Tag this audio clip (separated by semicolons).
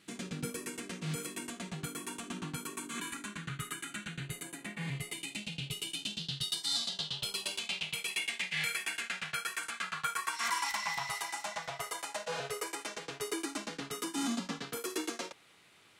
intro; fantasy; loop; computer; robot; intresting; mystery; marvel; wave; Arcade; game; electronics